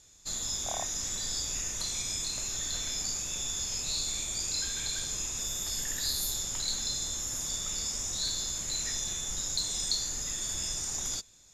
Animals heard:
Hauxwell's Thrush